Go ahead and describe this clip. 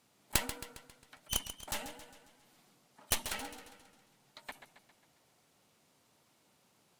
Power button on old computer
Pushing the power button on an old Gateway 2000 computer on and off. Recorded for a yet-untitled visual novel.
turn-on, turn-of, off, power, turning-on, vintage, computer, button, gateway, old, turning, turn, turning-off